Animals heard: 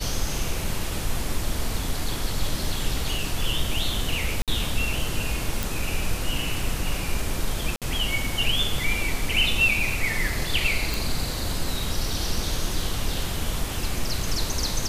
American Robin, Black-throated Blue Warbler, Ovenbird, Pine Warbler, Rose-breasted Grosbeak, Scarlet Tanager